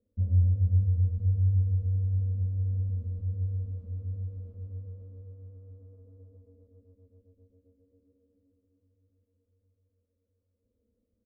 giant dog I
The original source of this sound is a record of a dog bark, transposed and heavily processed. A bit of crossover distortion gave it a "synthetic feeling". The sound was recorded with a Tascam DR100 and the processing was done with Audacity.